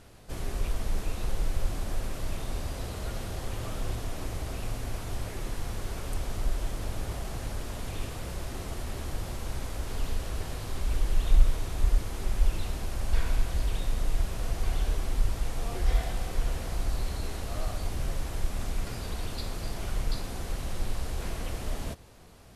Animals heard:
Red-eyed Vireo, Red-winged Blackbird